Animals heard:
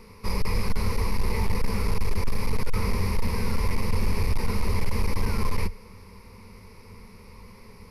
American Herring Gull, Black-throated Green Warbler